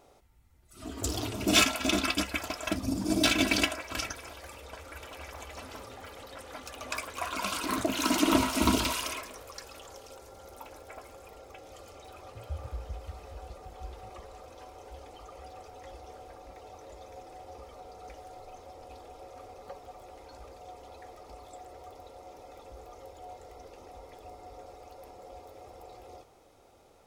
Shower Water Running Drip Toilet
drip, running, shower, toilet, water